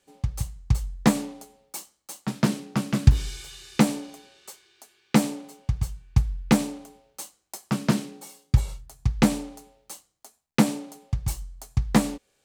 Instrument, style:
drum kit, rock